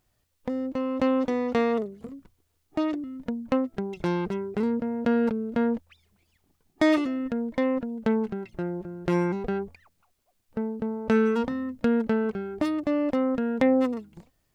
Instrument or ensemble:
acoustic guitar